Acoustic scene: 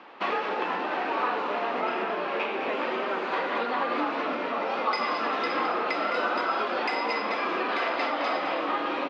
crowded indoor